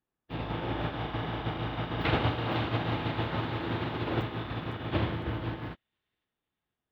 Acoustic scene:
subway